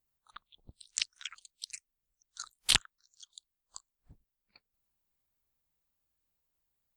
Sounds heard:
chewing and mastication